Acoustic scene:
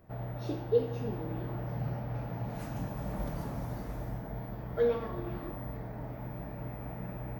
elevator